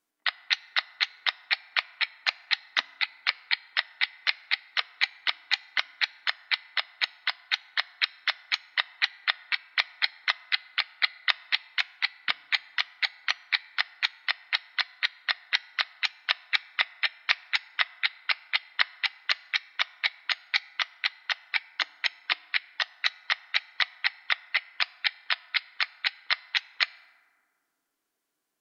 Ticking of mechanical (wind-up) clock, as captured with a simple homemade piezo contact microphone attached to the rear surface. The clock was a cheap folding travel alarm ("Equity" brand, made in China and purchased at a local pharmacy), and the microphone was made from a Radio Shack piezo buzzer.
mechanical, tick, wind-up, clock, contact-microphone, piezo, ticking, contact